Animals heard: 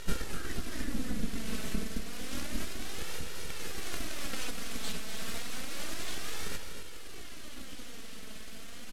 Erckel's Francolin